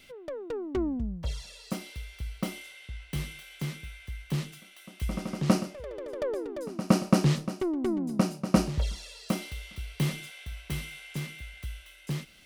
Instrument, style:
drum kit, latin